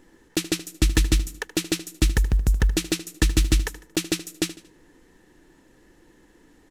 100bpm 2 measures 3
A 100 BPM, 2 measure electronic drum beat done with the Native Instruments Battery plugin
100BPM, drumbeat